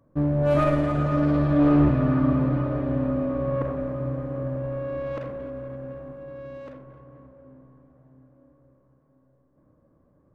Unknown Origin
Ambient, Atmosphere, Spacey